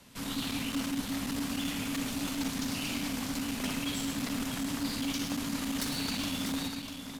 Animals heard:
Eastern Wood pewee, Red-eyed Vireo